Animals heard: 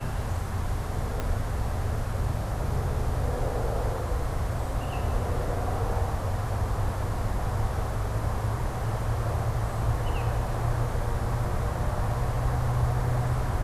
Baltimore Oriole